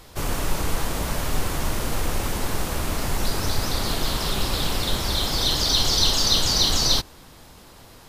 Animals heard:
Northern Waterthrush, Ovenbird